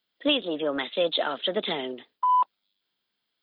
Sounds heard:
human voice, telephone, alarm